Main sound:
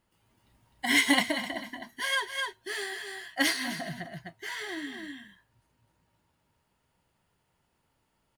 laughter